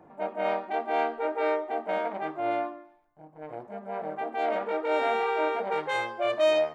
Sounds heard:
brass instrument, musical instrument, music